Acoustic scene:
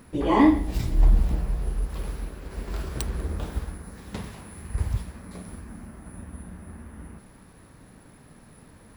elevator